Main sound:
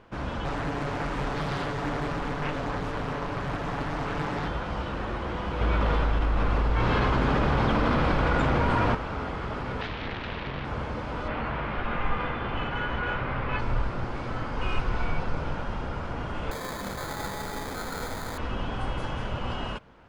horn honk